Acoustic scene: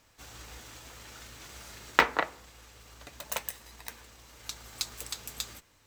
kitchen